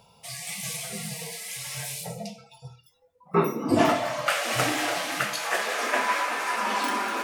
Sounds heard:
water tap and faucet, domestic sounds and home sounds